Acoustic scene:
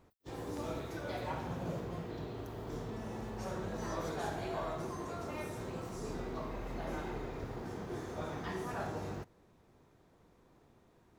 cafe